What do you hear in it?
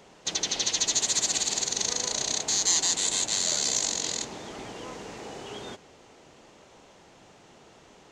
Calm Morning Outdoor Ambience
Outdoor ambience of a grass plain outside Rayton (North-East Gauteng, South Africa). Some insects and birds heard calling, most notably the Southern Masked Weaver. Afrikaans talking at the end. Recorded with a Zoom H1.